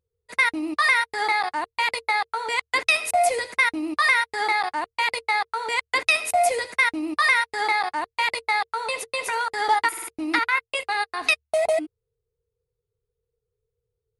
Dubstep vocal chops, eight-bar loop at 150 beats per minute.
150-bpm, 8-bars, vocal, vocals, chop, dubstep, singing, slice